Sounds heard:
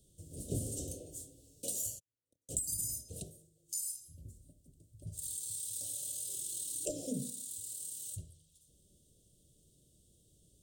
cutlery dishes, running water, wardrobe drawer open close